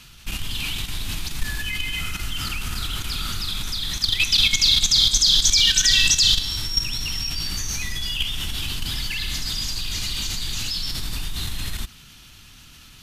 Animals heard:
American Crow, Black-throated Green Warbler, Ovenbird, Red-eyed Vireo, Wood Thrush